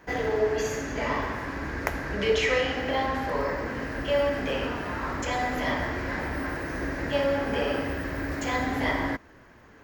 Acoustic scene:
subway station